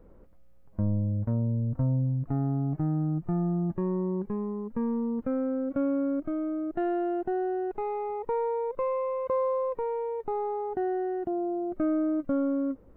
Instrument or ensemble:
electric guitar